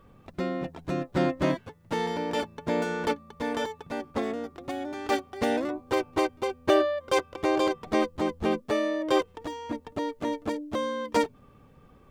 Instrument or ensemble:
acoustic guitar